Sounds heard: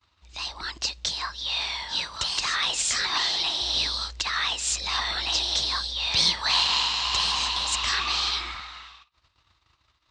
whispering, speech, human voice